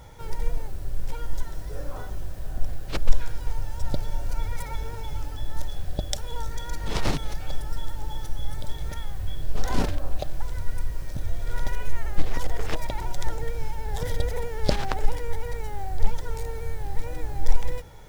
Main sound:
mosquito